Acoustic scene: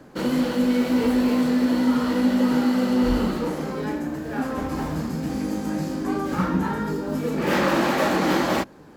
cafe